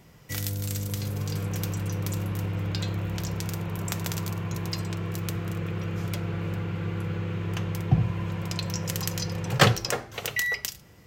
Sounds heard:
microwave